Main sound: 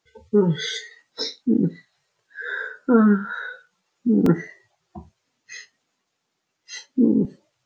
sigh